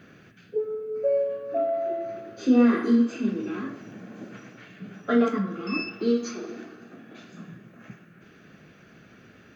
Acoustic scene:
elevator